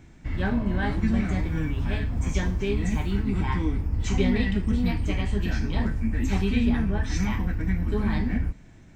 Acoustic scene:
bus